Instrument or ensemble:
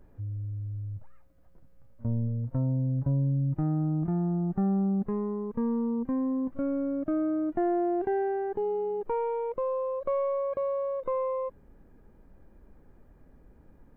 electric guitar